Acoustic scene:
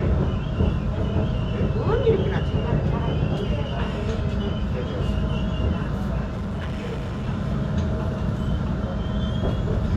subway